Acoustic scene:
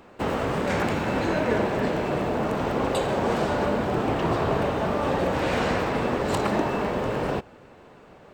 crowded indoor